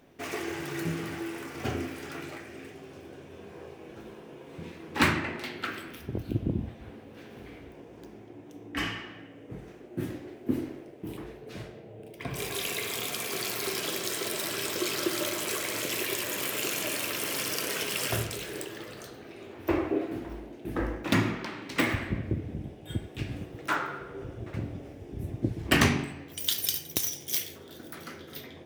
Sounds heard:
door open close, footsteps, keychain, running water, toilet flushing